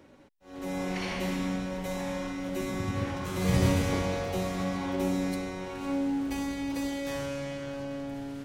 Early music group tuning their instruments en Santa Teresa Church in San Sebastian, Basque Country
MUSIC, TUNING, EARLY